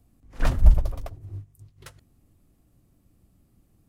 refrigerator door open (from interior)
A refrigerator door opening from the interior.
Recorded with a Zoom H1 Handy Recorder.